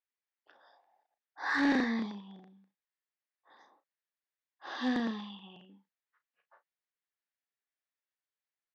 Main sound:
sigh